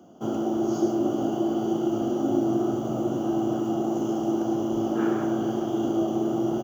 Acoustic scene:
bus